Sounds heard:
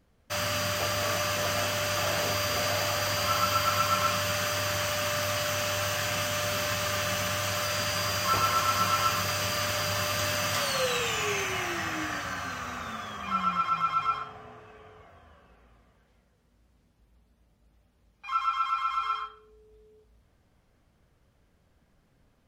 phone ringing, vacuum cleaner